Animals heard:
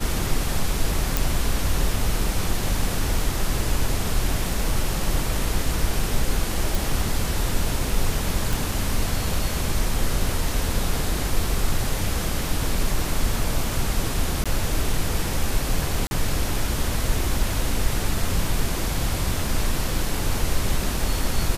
Black-throated Green Warbler